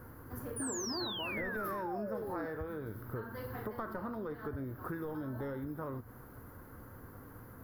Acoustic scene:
crowded indoor